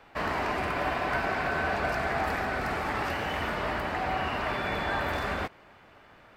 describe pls
Chants, cheers, and boos at a baseball game
Fans chanting, cheering, and booing at a Houston Astros playoff game
Baseball, boos, cheering, Houston-Astros